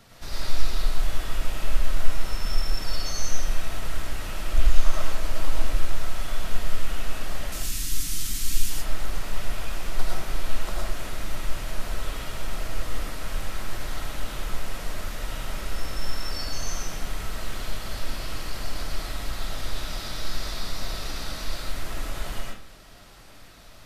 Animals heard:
Black-throated Green Warbler, Ovenbird, Red-eyed Vireo